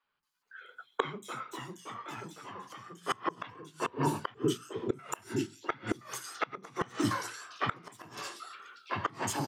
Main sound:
cough